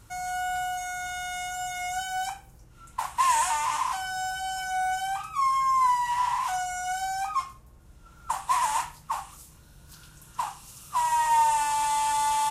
Horribly offensive sound of the plastic sprayer on our hose.
awful, noise, water, faucet, squeak, hose